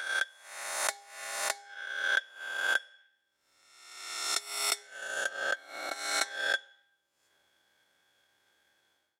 Kitchen Pot 03
This recording is from a range of SFX I recorded for a piece of music I composed using only stuff that I found in my kitchen.
Recorded using a Roland R-26 portable recorder.
Foley, Cooking, Home, Kitchen, Household, House, Indoors, Percussion